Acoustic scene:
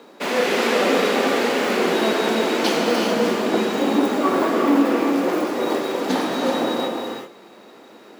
subway station